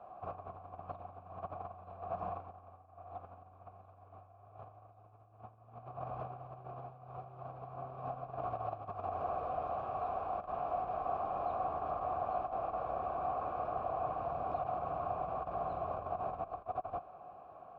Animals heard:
American Robin